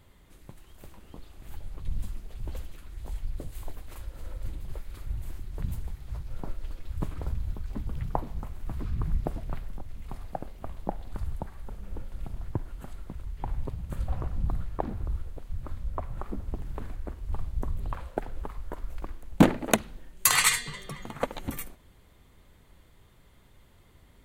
Atmosphere on the "Horse Camp" in Hohenfelden near Erfurt (Horses, dogs and German conversation)
3d-recording, binaural, country, country-life, countryside, field-recording, horse-camp, horses, village